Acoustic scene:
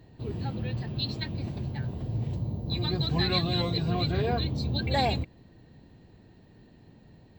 car